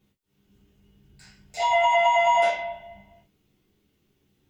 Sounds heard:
bell ringing